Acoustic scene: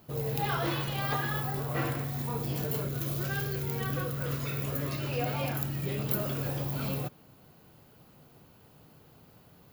restaurant